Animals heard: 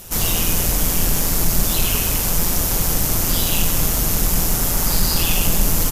Red-eyed Vireo